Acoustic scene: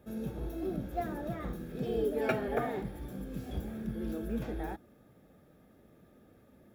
restaurant